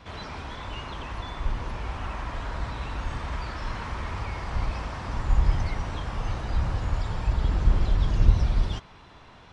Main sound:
bird chirp